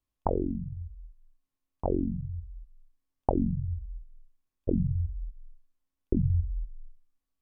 synthKickish Kick-2.1
This sort of kickish type sound is one of my experiments with my Model D. The ones near the end sound the kickiest and there's a nice filter sweeping as it goes along. They'll probably be best shortened a bit but, hey, it's up to you.
kick, electronic, drum